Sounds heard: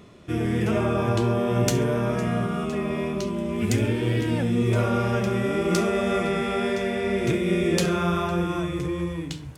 singing, human voice